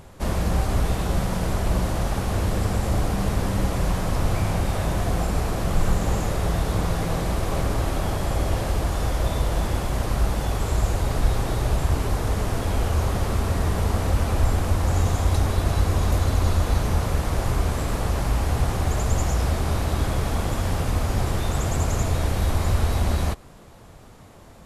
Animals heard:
Black-capped Chickadee